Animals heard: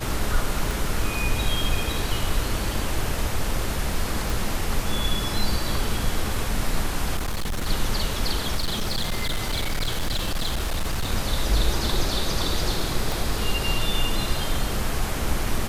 American Crow, Hermit Thrush, Ovenbird